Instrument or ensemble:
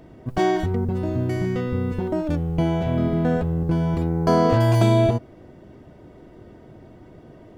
acoustic guitar